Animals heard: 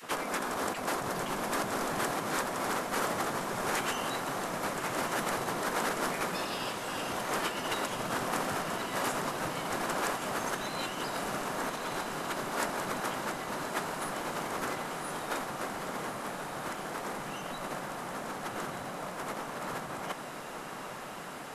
Common Grackle, Eastern Phoebe, Red-winged Blackbird, unidentified bird